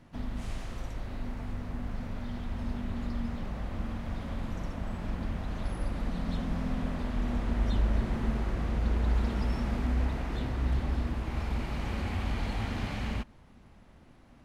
0214 Park Canovas
Birds, traffic, people talking Spanish and walking.
20120324
caceres, spanish